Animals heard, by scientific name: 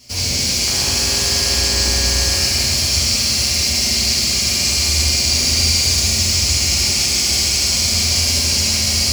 Cicada orni